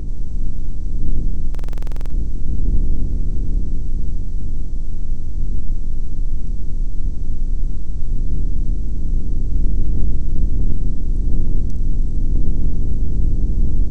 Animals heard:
Band-rumped Storm-Petrel